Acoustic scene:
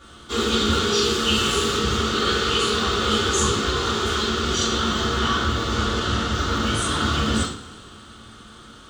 subway